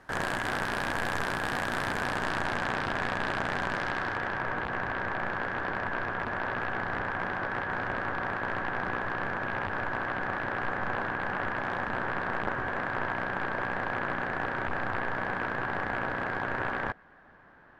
Normalized noisy PC output